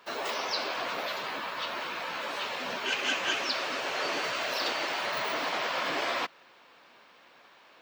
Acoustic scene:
park